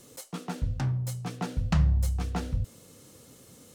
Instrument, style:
drum kit, latin